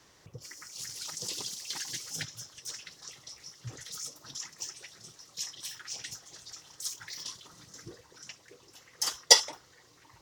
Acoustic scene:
kitchen